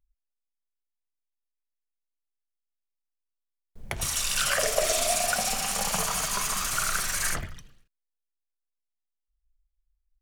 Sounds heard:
water tap and faucet, domestic sounds and home sounds